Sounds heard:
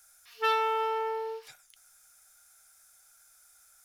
wind instrument and woodwind instrument, musical instrument, music